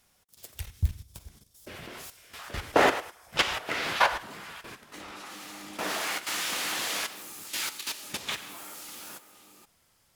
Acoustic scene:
restroom